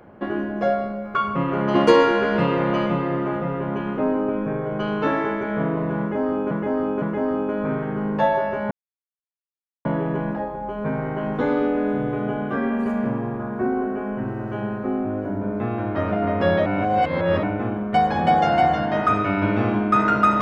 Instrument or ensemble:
solo piano